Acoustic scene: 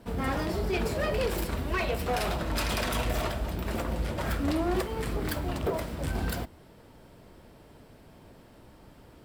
residential area